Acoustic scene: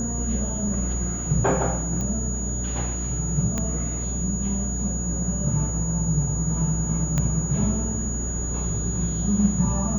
cafe